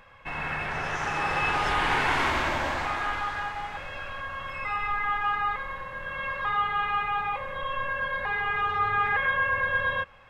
A stereo recording of a local road in my hometown.
cars, traffic, road